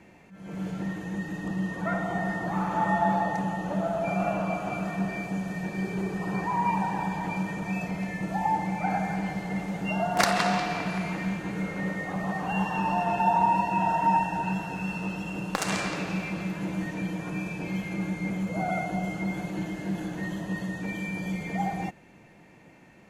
Musical - Native American Day of the Dead Celebtration with Pipes, Whip Cracks, Drums
Recording of a Day of the Dead celebration at the Museum of Native American History in Washington, D.C. (2014) Features drumming, flute playing, chanting, yelling / whooping, whip crack sounds. Drenched in natural reverb (recorded from top floor of a circular performance space with a stone ceiling), with lots of low-frequency rumble. Possible use: could be processed for horror ambience.